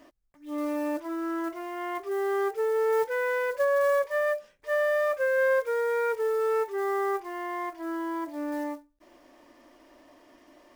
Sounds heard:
wind instrument and woodwind instrument, musical instrument, music